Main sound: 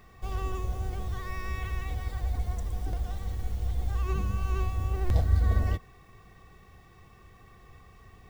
mosquito